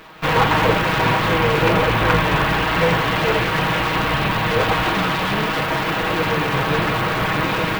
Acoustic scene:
residential area